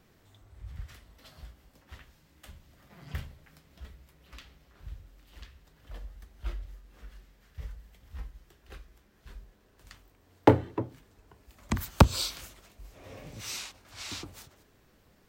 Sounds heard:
cutlery dishes, footsteps